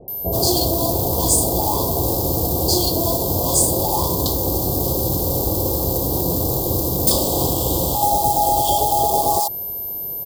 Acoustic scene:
subway